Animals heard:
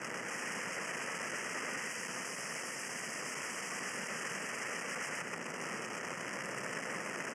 Louisiana Waterthrush, Red-eyed Vireo